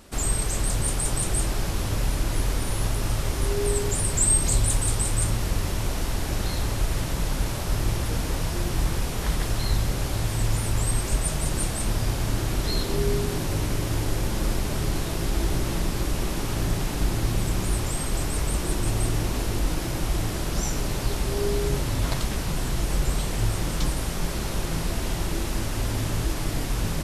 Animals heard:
Bananaquit, White-tipped Dove